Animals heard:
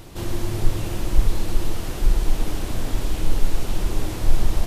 Red-eyed Vireo